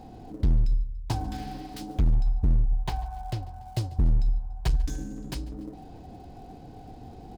Produced for ambient music and world beats. Perfect for a foundation beat.